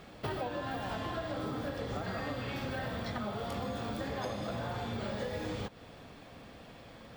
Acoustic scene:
cafe